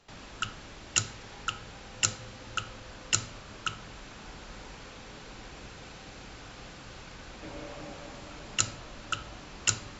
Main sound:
valve